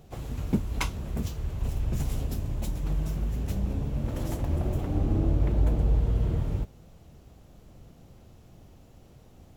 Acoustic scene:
bus